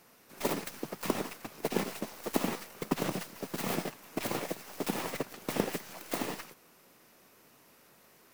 Quick walk in snow
Recorded during a walk in 10 cm deep snow +/-0 C
Wet, Snow, Footsteps